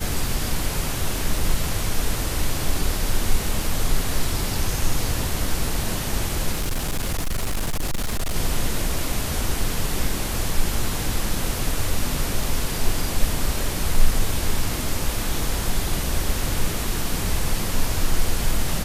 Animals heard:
Black-throated Green Warbler, Northern Parula